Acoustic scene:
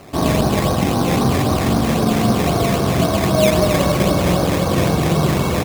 subway